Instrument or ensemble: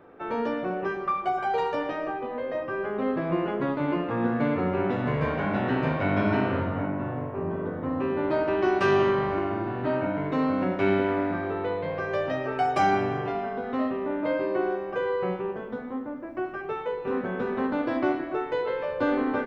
solo piano